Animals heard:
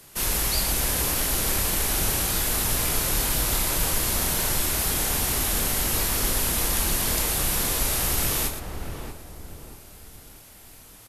Hawaii Amakihi